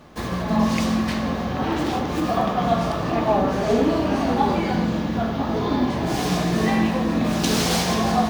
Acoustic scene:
crowded indoor